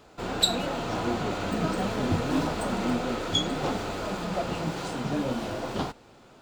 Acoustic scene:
subway